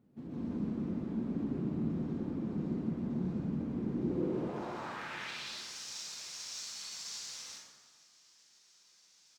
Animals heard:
Black-throated Green Warbler, Least Flycatcher